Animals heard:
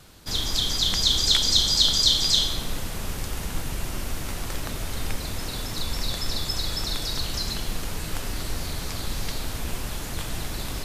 Ovenbird